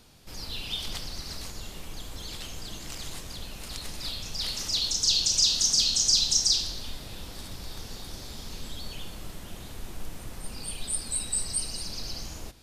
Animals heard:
Black-and-white Warbler, Black-throated Blue Warbler, Blackburnian Warbler, Blackpoll Warbler, Ovenbird, Red-eyed Vireo